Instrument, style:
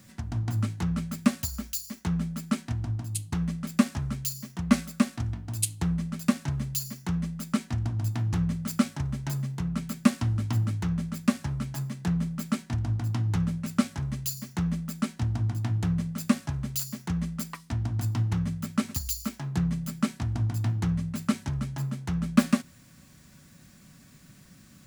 drum kit, latin